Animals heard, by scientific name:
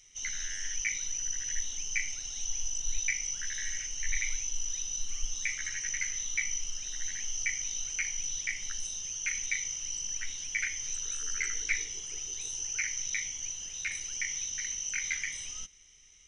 Leptodactylus fuscus, Pithecopus azureus